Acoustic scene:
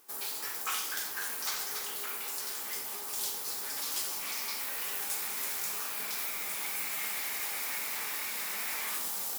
restroom